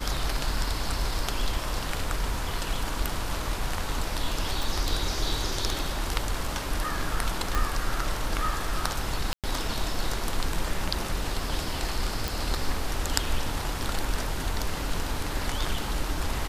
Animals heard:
American Crow, Ovenbird, Pine Warbler, Red-eyed Vireo